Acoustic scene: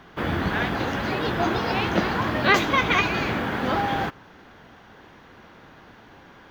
residential area